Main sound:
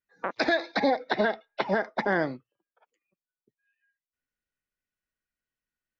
cough